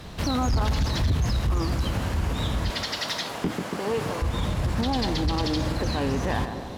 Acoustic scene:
park